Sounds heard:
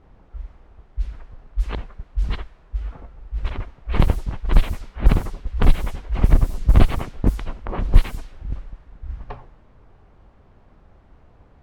door open close, footsteps